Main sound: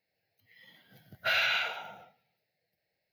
sigh